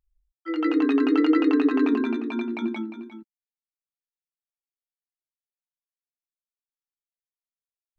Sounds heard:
marimba and xylophone, mallet percussion, percussion, musical instrument, music